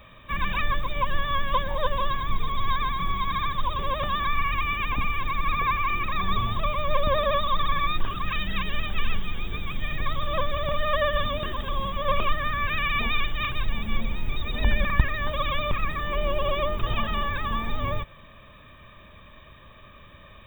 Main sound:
mosquito